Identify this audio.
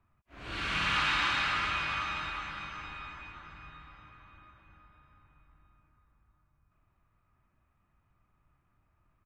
Horror Cinema 6 2014
I suppose one could call this an impact sound. It's not too abrupt, but given the right atmosphere I'm sure it can be used as one.
Created with an EMX-1, Prism, Absynth 5, and processed through Alchemy.
Spooky, Atmosphere, Ambient, Impact, Creepy, Cinematic, Tense, Horror, Sound-Design, Film